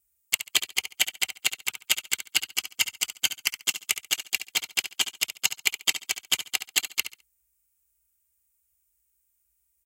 Ticking Timer
If you enjoyed the sound, please STAR, COMMENT, SPREAD THE WORD!🗣 It really helps!